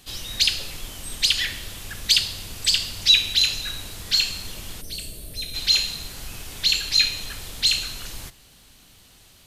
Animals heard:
American Robin